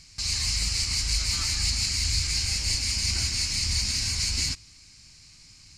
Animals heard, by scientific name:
Cicada orni